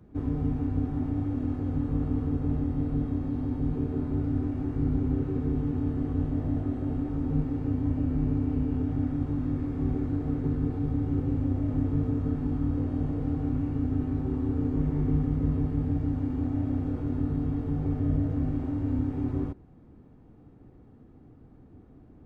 Seemless loop with brainwave synchronization to around 5 Hz (theta wave) for relaxation. Like the EngineRoomSteady sound but created with much higher tones. Despite their discordance, the overall effect can be soothing if kept at a low level.